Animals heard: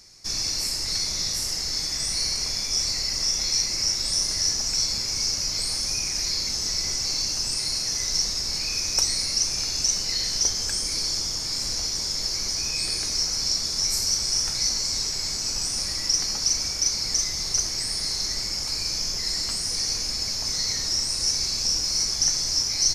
Dusky-throated Antshrike, Spot-winged Antshrike, unidentified bird